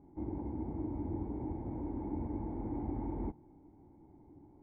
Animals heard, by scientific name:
Truljalia hibinonis